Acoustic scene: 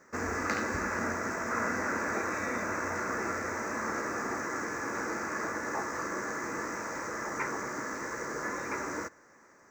subway